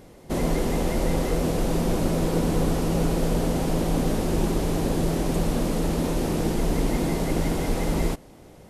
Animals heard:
White-breasted Nuthatch